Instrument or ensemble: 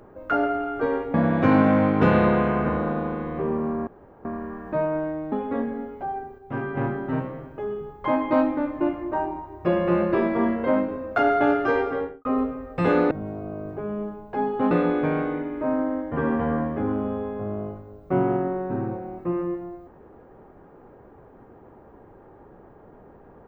solo piano